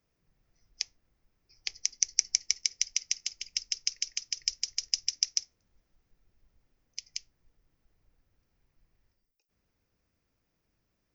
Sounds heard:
scissors, domestic sounds and home sounds